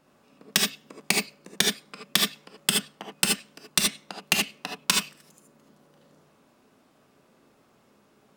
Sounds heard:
tools